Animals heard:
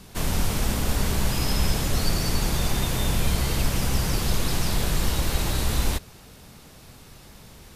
Chestnut-sided Warbler, Eastern Wood pewee, White-throated Sparrow